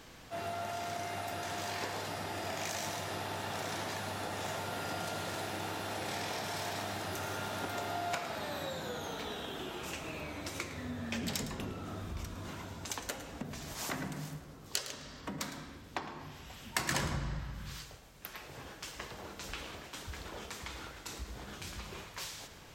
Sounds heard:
door open close, footsteps, vacuum cleaner